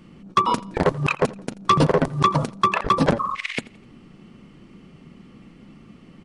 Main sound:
drums